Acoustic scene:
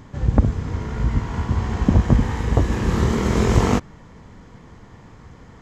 street